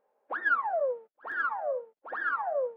Cartoon whizz past, or slapstick fling something effect.
Three instances of the same sound effect. First instance has a rapid left to right pan. Second instance pans right to left. Third instance stays central. Cut 'n' Paste whichever one of the three that you like best.
Created with NI FM8 and Son of a Pitch VST inside FLStudio 11.04
Cartoon, Whizz